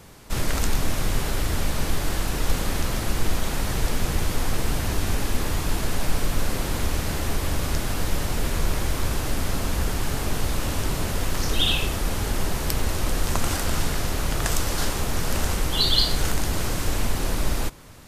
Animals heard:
Red-eyed Vireo